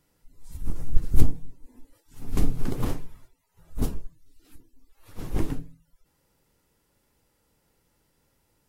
cloth flaps 2
cloth, fabric, flap, swish, whip, wind